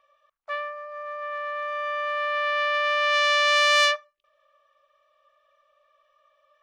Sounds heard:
trumpet, brass instrument, musical instrument, music